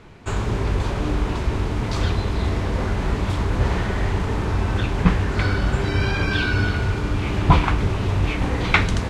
Suburban atmos. Wind through trees, bird calls and children in the distance